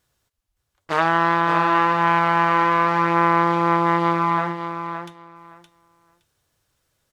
Part of the Good-sounds dataset of monophonic instrumental sounds.
instrument::trumpet
note::E
octave::3
midi note::40
good-sounds-id::2822
E3, good-sounds, multisample, neumann-U87, single-note, trumpet